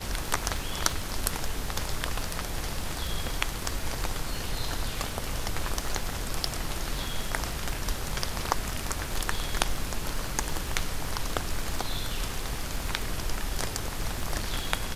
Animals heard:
Blue-headed Vireo